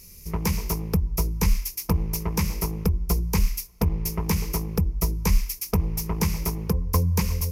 Made music clip with Music Maker Jam